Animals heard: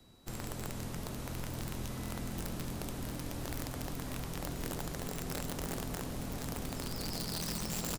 Golden-crowned Kinglet, Yellow-rumped Warbler